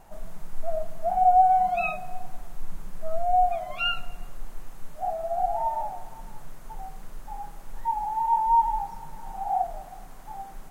A stereo field-recording of three (0r possibly four?) Tawny owls (Strix aluco) hooting and screeching.The males hoot and the females screech.There is some wind noise in the trees. Rode NT4+Dead Kitten > FEL battery pre-amp > Zoom H2 line in
bird, birds, field-recording, hoot, hoots, owl, owls, screech, stereo, strix-aluco, tawny-owl, xy